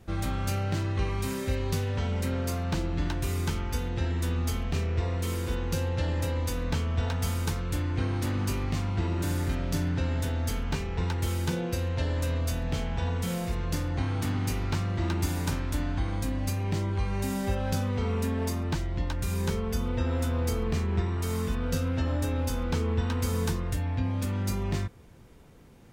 made in ableton live 9 lite - despite many crashes of ableton live 9 lite
;the program does not seem to work very well on my pc - luckily the program has
built in recovery for my midi projects after crashes occur.
- vst plugins : Balthor, Sympho, Alchemy, ToyOrgan, Sonatina Flute- Many are free VST Instruments from vstplanet !
bye
gameloop game music loop games organ piano sound melody tune synth ingame happy bells